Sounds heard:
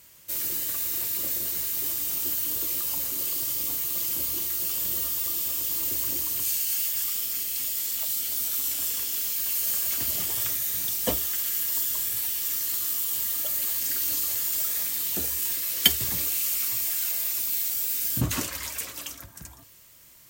cutlery dishes, running water